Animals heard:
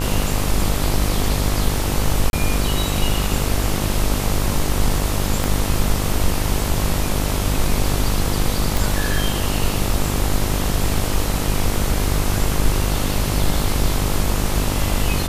Common Yellowthroat, Hermit Thrush